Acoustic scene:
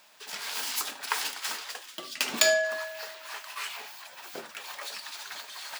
kitchen